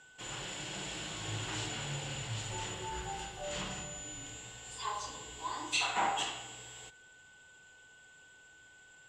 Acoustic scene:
elevator